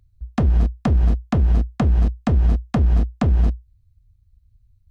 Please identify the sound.
Propellerheads Reason
rv7000
3 or 4 channels, one default kick, others with reverb or other fx.
bassdrum, fx, gate, hard, heavy, kick, loop, processed, reverb, rv7000, techno